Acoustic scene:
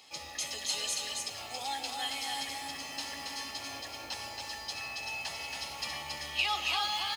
car